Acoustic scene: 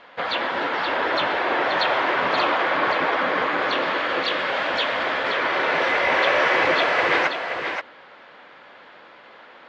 park